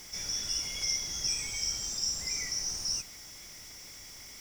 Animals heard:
Amazonian Grosbeak, Black-faced Antthrush, Buff-breasted Wren, Hauxwell's Thrush, unidentified bird